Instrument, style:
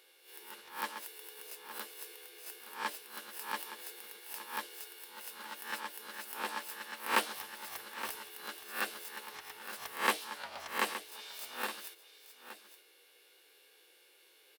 drum kit, jazz